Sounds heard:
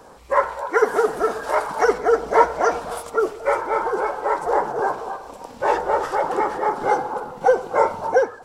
bark, dog, domestic animals and pets, animal